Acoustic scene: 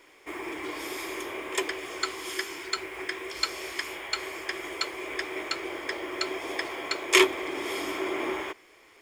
car